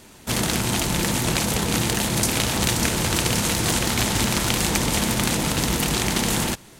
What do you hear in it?
Ben Shewmaker - Light Rain Outside Apartment
We were having our typical afternoon rain shower recently, and I decided to stick my AT825 in the window to record a bit of the light rain that was falling. You are hearing the rain drop on the bushes right outside my window as well as the low hum of the A/C in the background along with the occasional plane and car passing by. Recorded this straight into my computer.
aircraft, cars, miami